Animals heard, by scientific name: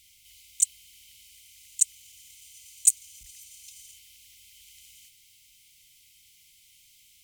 Eupholidoptera schmidti